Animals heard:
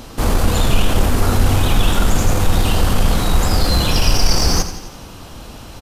Black-capped Chickadee, Black-throated Blue Warbler, Red-eyed Vireo